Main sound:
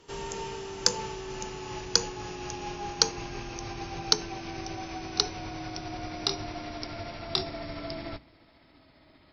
valve